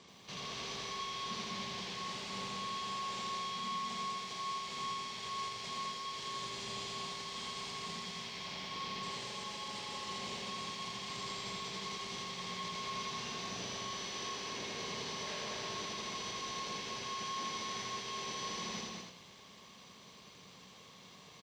Industrial texture
Industrial machinery factory sounds. Recorded with Tascam DR 22WL.
In case you used any of my sounds I will be happy to be informed, although it is not necessary.
Recorded in 2019.